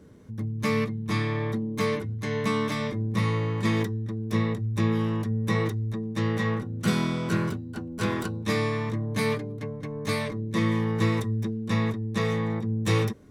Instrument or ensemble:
acoustic guitar